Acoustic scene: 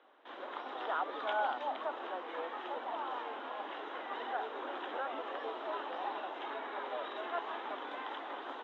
park